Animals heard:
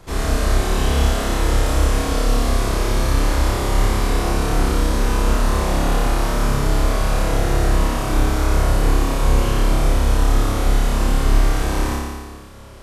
Great Crested Flycatcher